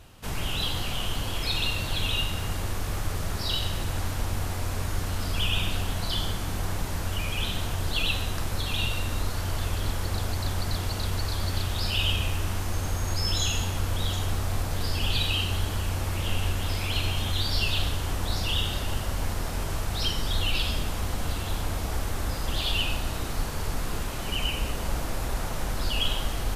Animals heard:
Black-throated Green Warbler, Eastern Wood pewee, Ovenbird, Red-eyed Vireo, Scarlet Tanager